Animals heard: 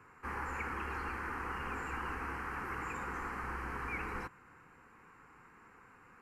Song Sparrow, unidentified bird